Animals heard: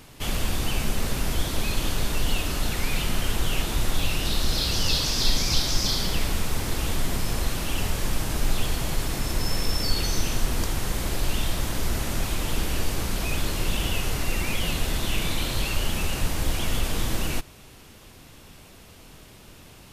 Black-throated Blue Warbler, Black-throated Green Warbler, Ovenbird, Red-eyed Vireo, Scarlet Tanager